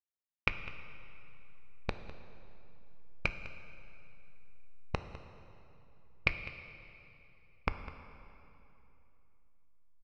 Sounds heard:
hands